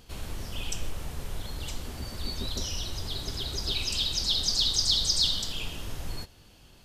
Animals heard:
Black-throated Green Warbler, Ovenbird, Red-eyed Vireo